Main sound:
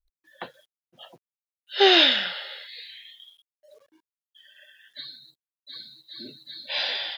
sigh